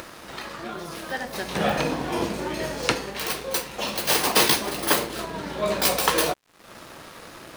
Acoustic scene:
restaurant